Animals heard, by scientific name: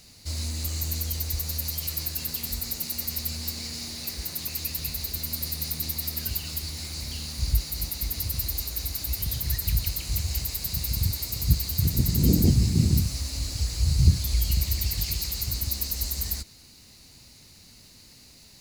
Tettigettalna argentata